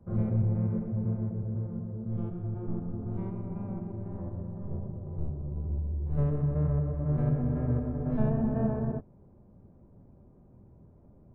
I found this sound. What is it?
sweet and deep ambiant melody at 120 bpm, on Reaktor.